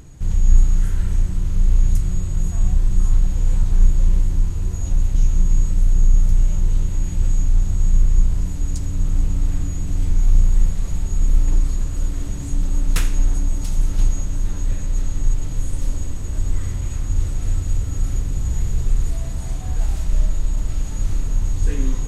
Interior of ferry boat shuttling between Niteroi and Rio de Janeiro, Brazil. Running engine, announcement, small crowd of people. Recorded with DIY binaural glasses and Nagra Ares-P.